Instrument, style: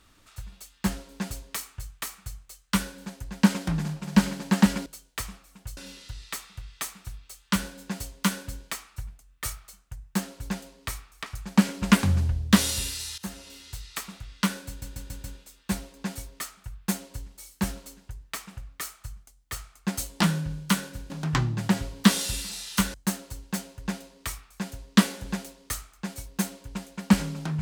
drum kit, reggae